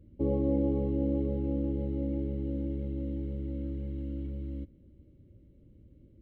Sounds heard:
piano, keyboard (musical), musical instrument, music